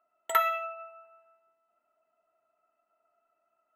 metal cracktoy crank-toy toy childs-toy musicbox
childs-toy, cracktoy, crank-toy, metal, musicbox, toy